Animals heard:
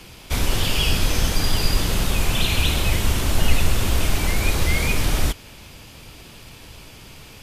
Black-throated Green Warbler, Red-eyed Vireo, Tufted Titmouse